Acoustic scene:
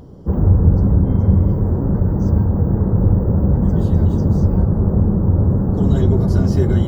car